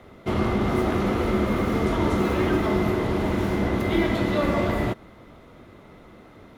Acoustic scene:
subway station